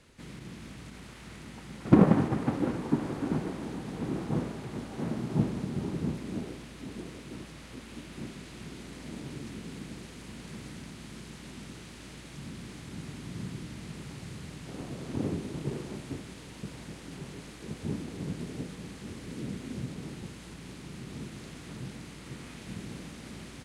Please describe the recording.
Thunderclaps from a violent thunderstorm.
1:26 - Recorded Spring of 1989 - Danbury CT - EV635 to Tascam Portastudio.
field-recording, soundeffect, thunder, thunderstorm